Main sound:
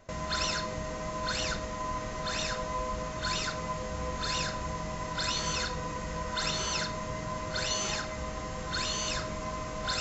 slide rail